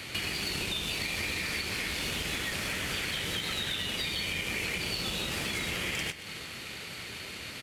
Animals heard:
Apapane, Omao